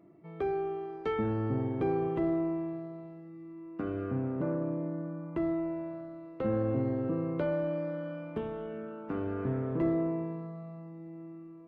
Piano pop (90bpm)
A little theme in the chords Eminor and C.
90 bpm.
Recorded with Ableton live.
Place: Iceland, Njardvik.